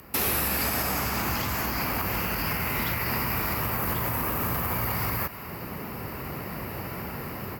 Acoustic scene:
street